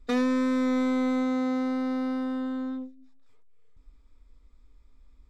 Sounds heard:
wind instrument and woodwind instrument, musical instrument, music